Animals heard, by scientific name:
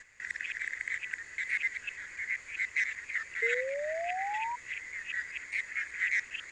Boana bischoffi, Sphaenorhynchus surdus